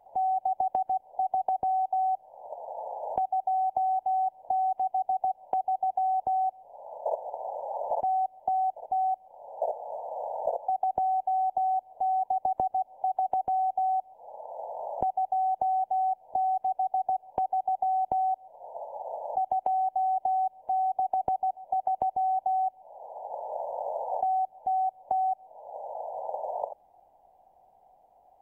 14669.00 kHz CW M12
Morse code number station recorded at 14669.00 CW.
number-station, code, radio, morse, shortwave, static, CW, short-wave, morse-code, communication, station, beep, number, M12, transmission